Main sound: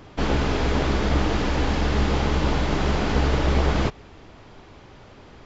fan